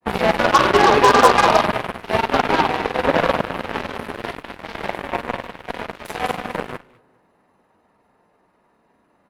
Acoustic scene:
cafe